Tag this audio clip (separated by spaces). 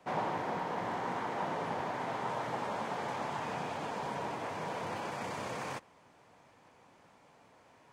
czech europe july prague square